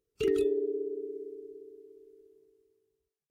Kalimba (roll 4)
A cheap kalimba recorded through a condenser mic and a tube pre-amp (lo-cut ~80Hz).
Tuning is way far from perfect.
thumb, instrument, kalimba, piano, thumb-piano, ethnic, african